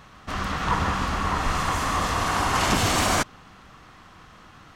traffic medium cars trucks pass wet rain close2
cars, close, medium, pass, rain, traffic, trucks, wet